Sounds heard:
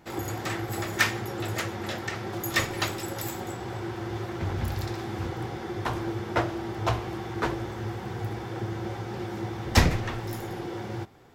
door open close, footsteps, keychain